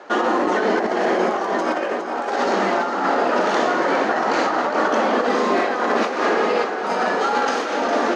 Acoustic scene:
crowded indoor